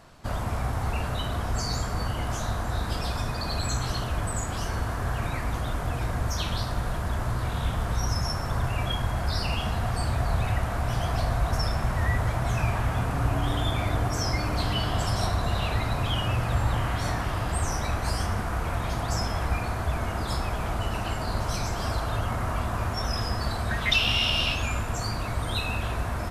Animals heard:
Gray Catbird, Red-winged Blackbird